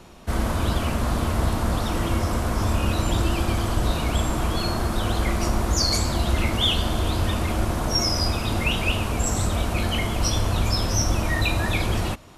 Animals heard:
Gray Catbird, Red-winged Blackbird